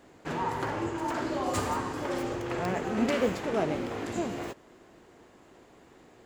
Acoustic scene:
subway station